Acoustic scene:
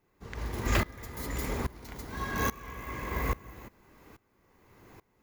residential area